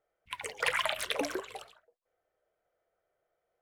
Water Paddle medsoft 009
Part of a collection of sounds of paddle strokes in the water, a series ranging from soft to heavy.
Recorded with a Zoom h4 in Okanagan, BC.
field-recording, river, zoomh4, lake, water, splash